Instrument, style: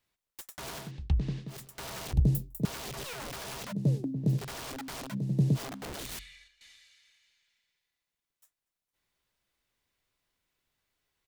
drum kit, hiphop